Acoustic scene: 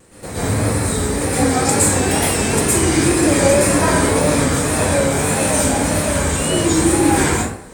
subway station